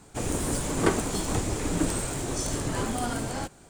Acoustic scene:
crowded indoor